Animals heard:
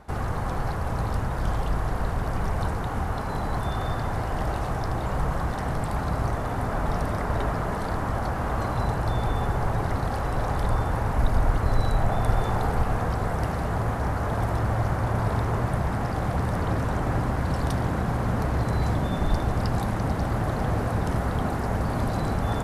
Black-capped Chickadee